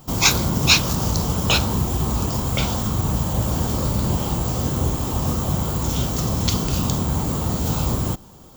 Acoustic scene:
park